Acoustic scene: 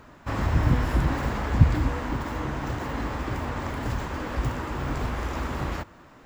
street